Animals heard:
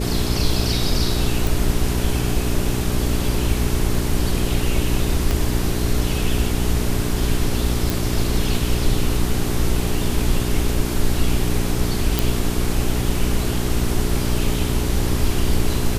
Ovenbird, Red-eyed Vireo